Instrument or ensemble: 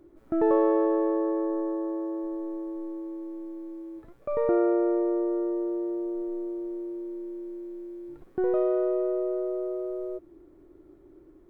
electric guitar